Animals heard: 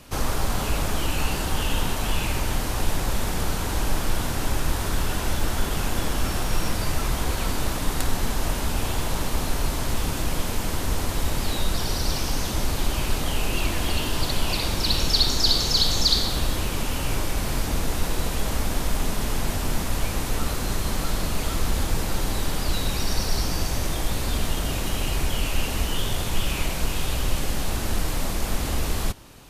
Black-throated Blue Warbler, Black-throated Green Warbler, Eastern Wood pewee, Ovenbird, Scarlet Tanager, Veery, Yellow-rumped Warbler